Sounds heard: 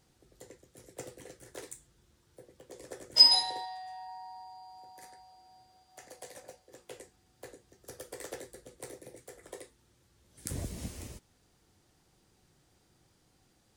bell ringing, keyboard typing